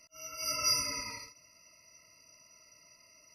Sounds like a teleportation device powering down maybe?